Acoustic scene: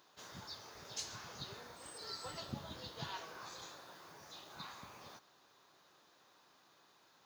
residential area